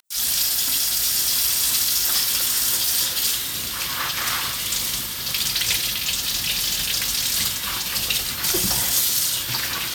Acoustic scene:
kitchen